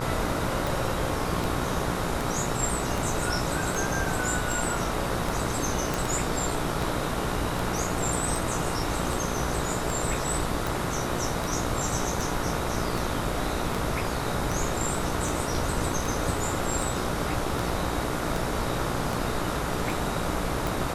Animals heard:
Steely-vented Hummingbird